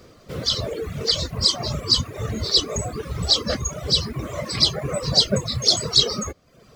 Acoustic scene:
park